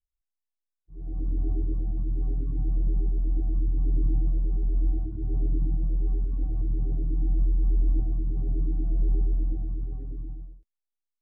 Energy, vortexes, field, sci-fi, pulses.